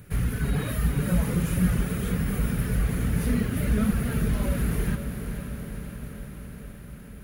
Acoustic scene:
subway station